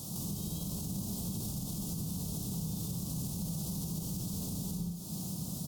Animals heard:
Golden-crowned Kinglet, Red-breasted Nuthatch